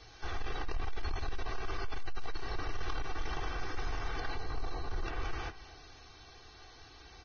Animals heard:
Winter Wren